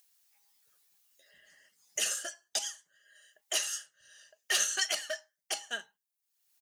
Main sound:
cough